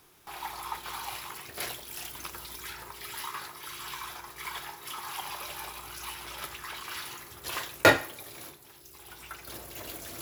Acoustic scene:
kitchen